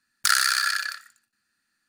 Vibraslap Very Short
A 'Latin Percussion' vibraslap recorded with an Audio Technica AT2035 via MOTU Ultralight MK III using Apple Sound Tracks Pro. This is a very short decay.